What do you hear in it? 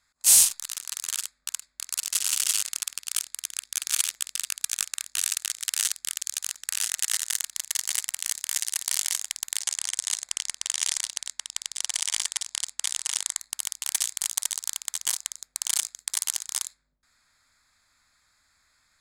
strange sound nails on a plexi plate
Strange sound made with small nails falling slowly on a plate of Plexiglas. Crackling.
crackling, fizzy, strange